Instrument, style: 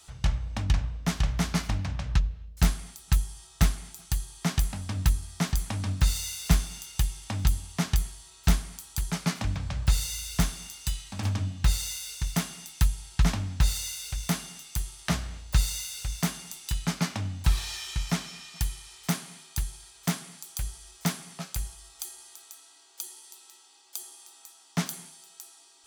drum kit, jazz